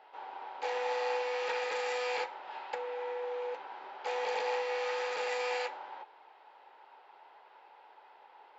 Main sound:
slide rail